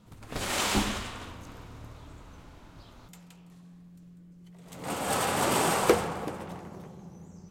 Make Noise Listening Exercises Reel 1
Formatted for use in the Make Noise Morphagene.
acousmatic, field-recording, mgreel, morphagene